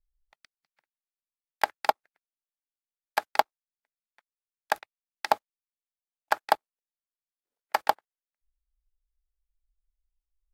button press plastic alarm clock
press, alarm, clock, plastic, button